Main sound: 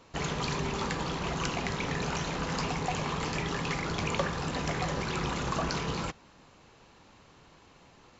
pump